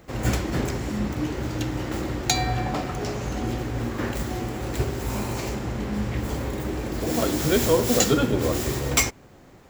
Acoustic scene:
restaurant